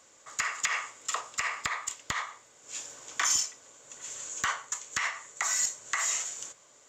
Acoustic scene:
kitchen